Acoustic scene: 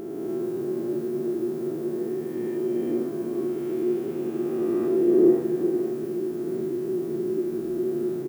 subway